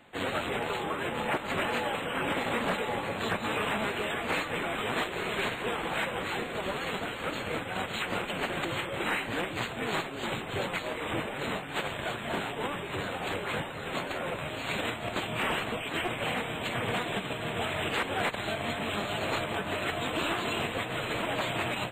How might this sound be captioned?
Picking up multiple frequencies
Some AM band recording of a mix-up of different stations.
multiple, frequencies, radio, stations